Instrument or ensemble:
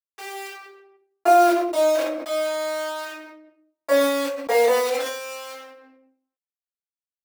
acoustic guitar